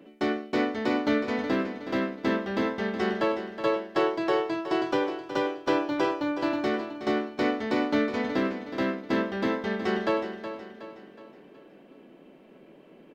happy chord progression
140bpm, 90s, dance, happy, hardcore, midi, oldschool, oldskool, piano, rave, techno